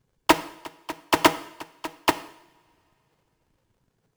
tec2011 3-126bpm
Minimal techy loop @ 126 bpm.
126bpm, loop, minimal, percussive, sound, tech, techno